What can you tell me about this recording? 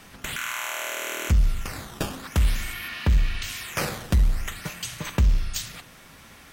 Glitch Drum loop 9d - 8 bars 85 bpm
Loop without tail so you can loop it and cut as much as you want.
percussion-loop, beat, electronic, glitch, drum, loop, drums, drum-loop, groovy, rhythm, percussion